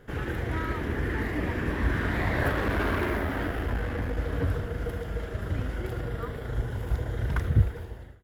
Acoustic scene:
residential area